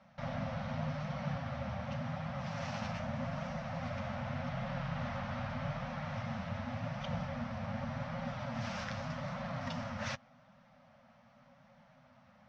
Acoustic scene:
residential area